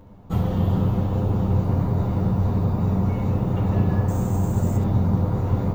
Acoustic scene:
bus